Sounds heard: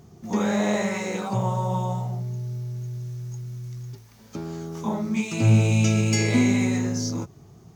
acoustic guitar, guitar, plucked string instrument, musical instrument, music